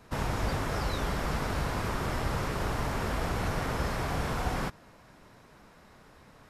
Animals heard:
Rufous-collared Sparrow